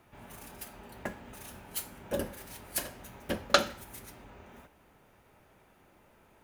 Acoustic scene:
kitchen